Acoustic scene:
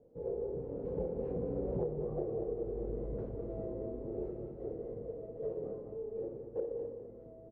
cafe